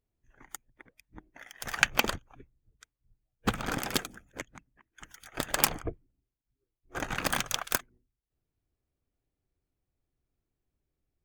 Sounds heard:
crumpling and crinkling